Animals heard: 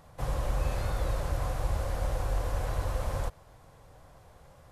Gray Catbird